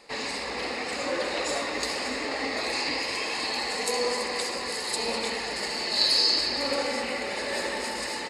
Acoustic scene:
subway station